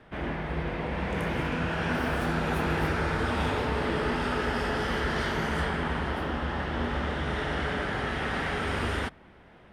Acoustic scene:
street